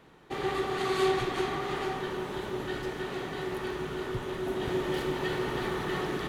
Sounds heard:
mechanisms